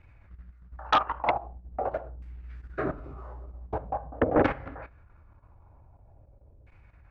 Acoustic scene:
kitchen